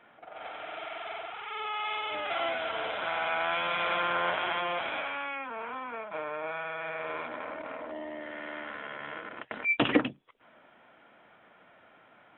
door creak
A very long door-creak. Not a very good sound quality as being recorded with my cell phone.
close, lock